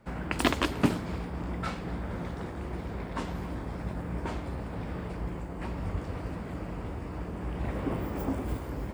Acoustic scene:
residential area